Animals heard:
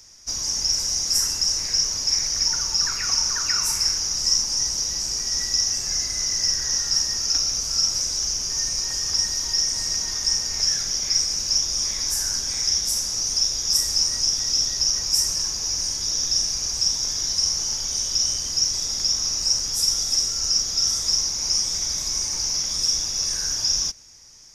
Black-faced Antthrush, Collared Trogon, Gray Antbird, Plain-winged Antshrike, Purple-throated Fruitcrow, Thrush-like Wren